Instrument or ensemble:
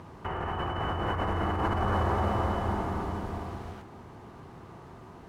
grand piano